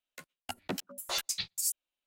A pack of loopable and mixable electronic beats which will loop at APPROXIMATELY 150 bpm. You need to string them together or loop them to get the effect and they were made for a project with a deliberate loose feel.